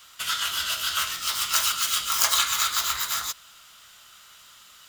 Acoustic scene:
restroom